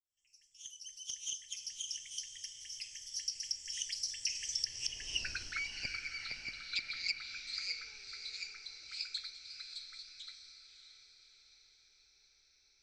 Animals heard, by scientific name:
Dendropsophus minutus, Dendropsophus nanus, Leptodactylus podicipinus, Scinax fuscovarius